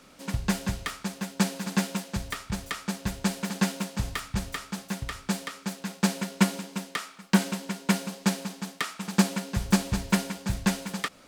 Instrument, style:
drum kit, latin